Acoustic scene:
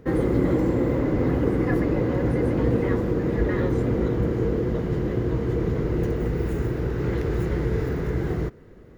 subway